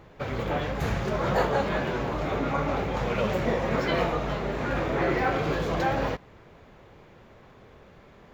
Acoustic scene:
crowded indoor